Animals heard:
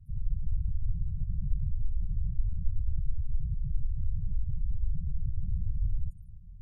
American Crow, Red-eyed Vireo